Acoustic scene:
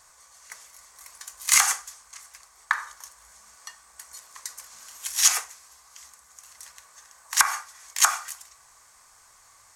kitchen